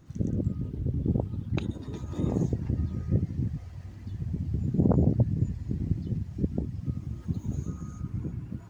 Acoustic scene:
park